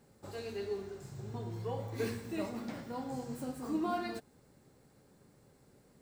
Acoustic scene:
cafe